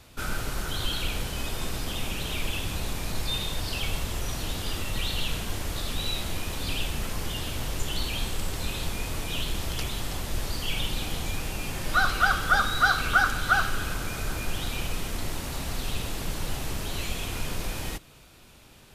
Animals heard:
American Crow, Eastern Wood pewee, Red-eyed Vireo, Tufted Titmouse